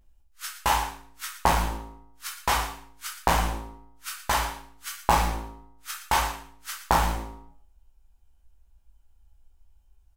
132 BPM element for making yer own head-bopping tune.
electronic, funky, rhythmic, techno